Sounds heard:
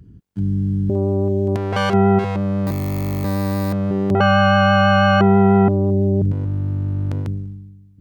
keyboard (musical), musical instrument, music